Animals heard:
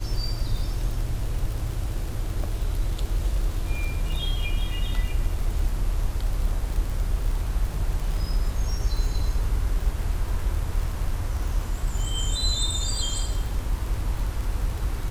Black-and-white Warbler, Hermit Thrush